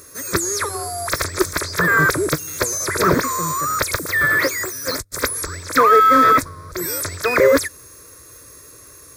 A sequence of crazy radio scratching, plenty of nice sequences can be derived from this baby if you look hard enough :)
scratching, radio, weird, soundscapes, pad, sequence